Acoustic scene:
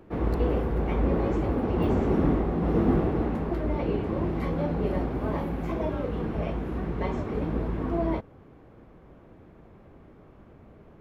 subway